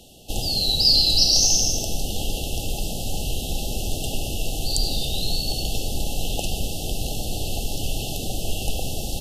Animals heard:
Black-throated Blue Warbler, Eastern Wood pewee, Red-eyed Vireo